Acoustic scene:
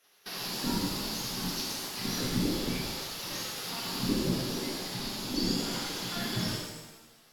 park